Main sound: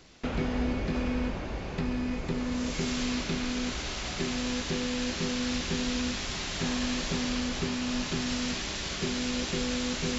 slide rail